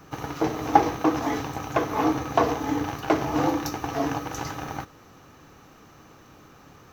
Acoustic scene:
kitchen